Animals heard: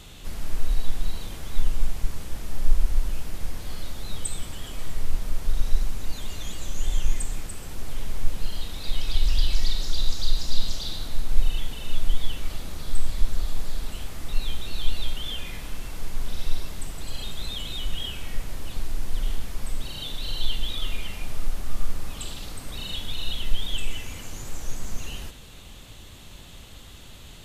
American Crow, Black-and-white Warbler, Ovenbird, Veery